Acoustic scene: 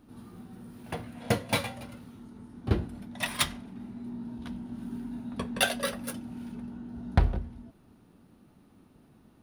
kitchen